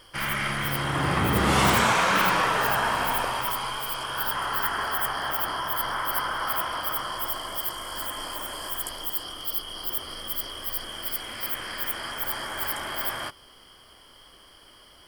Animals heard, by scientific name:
Platycleis intermedia